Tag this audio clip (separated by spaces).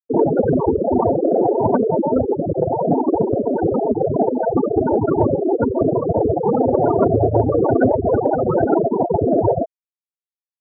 inside rain